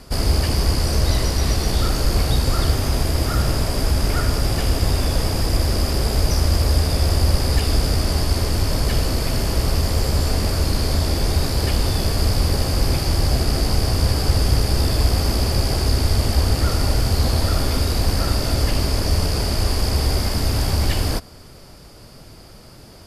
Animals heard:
American Crow, Common Grackle, Song Sparrow